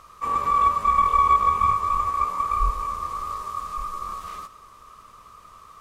Raetis ping
The Raetis is a large balloon like sac that is plant like in nature, this ding is used to locate other Raetis plants nearby, as they will reflexively return the sound.
call, ding, Tartarus-B, Sonar